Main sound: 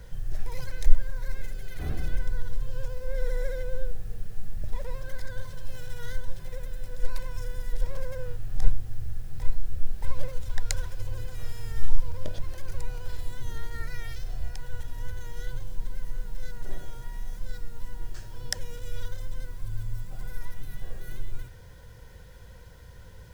mosquito